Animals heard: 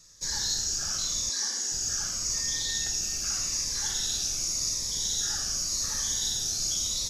Pygmy Antwren